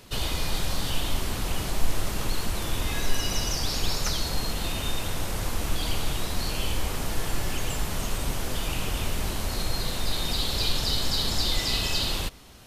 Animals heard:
Black-capped Chickadee, Blackburnian Warbler, Chestnut-sided Warbler, Eastern Wood pewee, Ovenbird, Red-eyed Vireo, Wood Thrush